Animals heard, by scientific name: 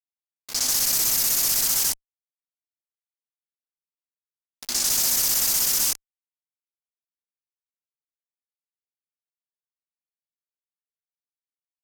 Chorthippus biguttulus